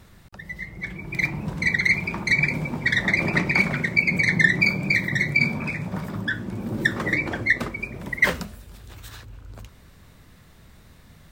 Squeaky mop bucket
wheels, Squeaky, plastic, bucket